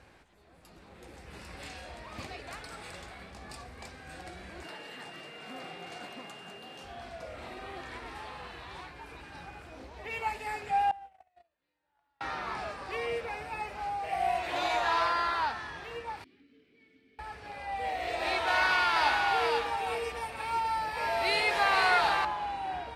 San Miguel de Allende, Gto, Mexico. September 16th, 2017.
Binaural recording Zoom H4. Microphones: SoundProfessionals
Ambience, Binaural, field-recording, Recording